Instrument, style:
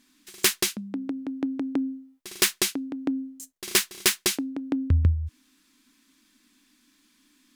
drum kit, neworleans